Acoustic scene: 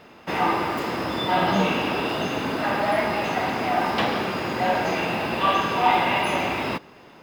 subway station